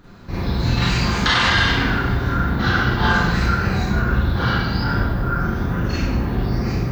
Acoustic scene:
park